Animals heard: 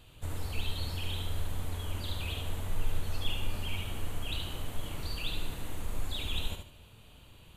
Black-and-white Warbler, Red-eyed Vireo